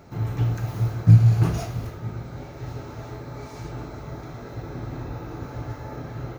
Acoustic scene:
elevator